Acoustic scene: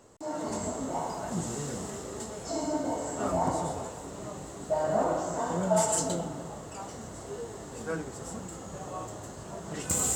subway